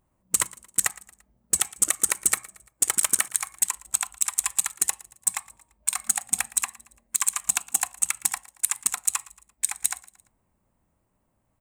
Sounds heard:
typing, domestic sounds and home sounds